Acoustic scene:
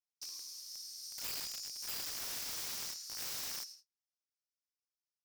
elevator